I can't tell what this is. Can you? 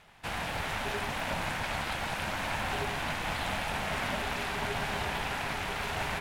River Rushing Medium Size S
recorded early summer morning in Whiteshell Provincial Park in Manitoba Canada. I would appreciate feedback in regards to quality as I intend on recording and adding more sounds this pack soon.
ambience, medium, river, rushing